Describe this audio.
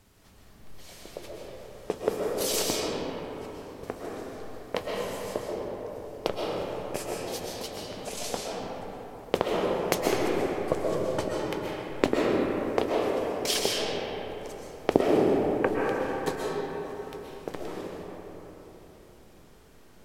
lino 10b startassneakers shuffle threshold
Shuffling on linoleum: low sneakers. Recorded with a ZOOM H2 in a basement of a house, normalized with Audacity.
footstep, footsteps, step, steps, walk, walking